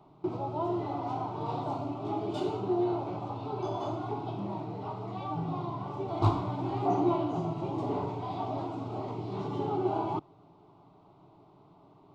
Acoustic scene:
crowded indoor